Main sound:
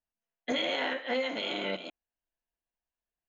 throat clearing